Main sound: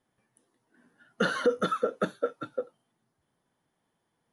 cough